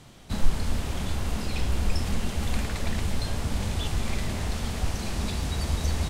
lake 1 3ch
Birds on small lake in the city. Flapping of wings. Cawing birds. Noise of leaves. Rumble of city in the background.
Recorded: 16-06-2013.
XY-stereo + central channel variant.
Tascam DR-40 internal mic + Pro Audio TM-60
It isn't 2.1 sound! It's stereo + central channel which recorded by super-directional microphone.
See also:
field-recording, ambient, Russia, background, noise, ambience, atmosphere, rumble, lake, background-sound, wings